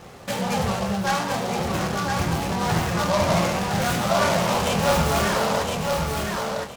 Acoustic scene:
crowded indoor